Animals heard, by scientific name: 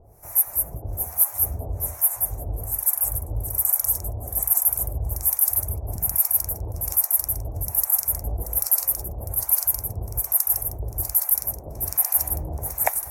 Clinopsalta autumna